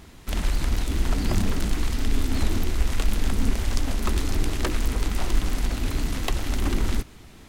noises made by a horse grazing. At 12s the horse snorts. Recorded near Centro de Visitantes Jose Antonio Valverde, Donana (S Spain) using a pair of Shure WL183 into Fel preamp, PCM M10 recorder